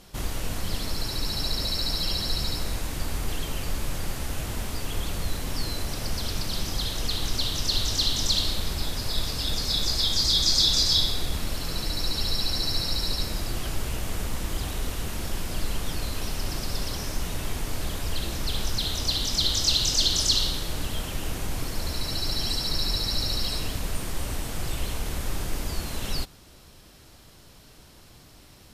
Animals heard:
Black-throated Blue Warbler, Ovenbird, Pine Warbler, Red-eyed Vireo